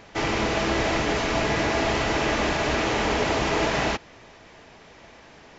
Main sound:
fan